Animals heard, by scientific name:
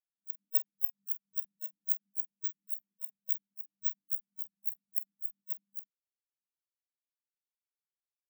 Metrioptera saussuriana